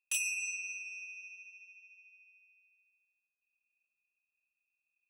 Zyl Finger Cymbals Open
Finger cymbals spread open to resonate freely.